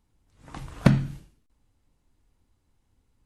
Closing a 64 years old book, hard covered and filled with a very thin kind of paper.
book, household, lofi, loop, noise, paper, percussive